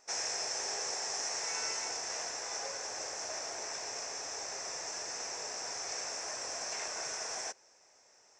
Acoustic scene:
street